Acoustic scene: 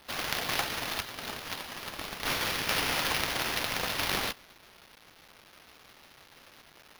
kitchen